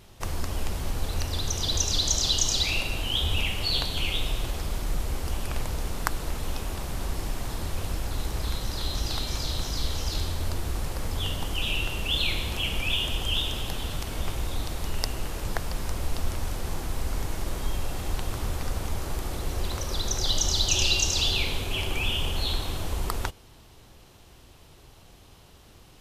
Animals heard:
Hermit Thrush, Ovenbird, Scarlet Tanager